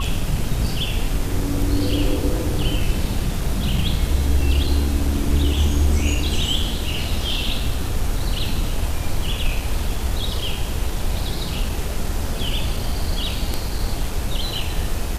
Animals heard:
Blackburnian Warbler, Hermit Thrush, Pine Warbler, Red-eyed Vireo, Scarlet Tanager